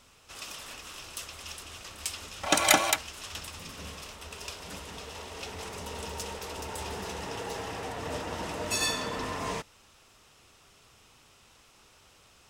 121030 1429 dortmund-gleiwitzstr hagel
Light hail on a tin roof at metro-station Gleiwitzstraße, Dortmund.
Train arriving and departing.
Some people talking.
Ticket stamping machine noise at 1:14
Recorded on mobile phone huawai ideos x3 with recforge pro app
field-recording, hail, soundscape, train